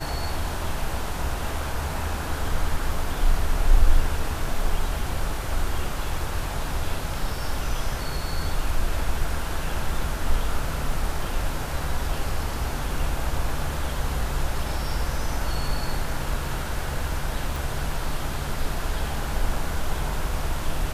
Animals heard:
Black-throated Green Warbler